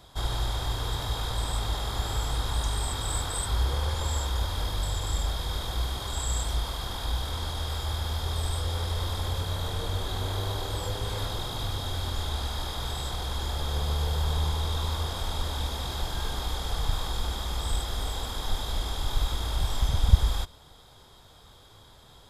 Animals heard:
Cedar Waxwing, unidentified bird